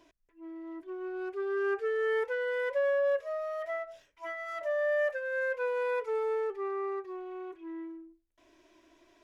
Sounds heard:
wind instrument and woodwind instrument, musical instrument, music